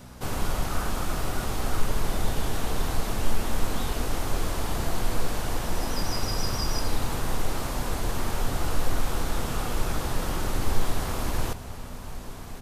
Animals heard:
American Crow, Purple Finch, Yellow-rumped Warbler